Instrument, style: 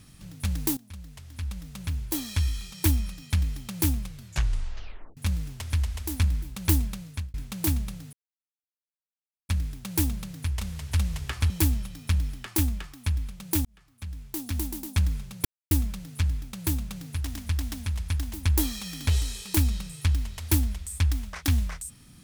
drum kit, rock